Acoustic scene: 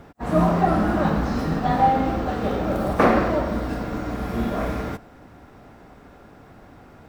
cafe